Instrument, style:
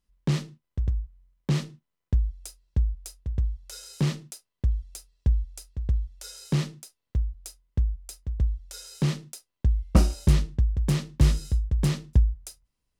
drum kit, funk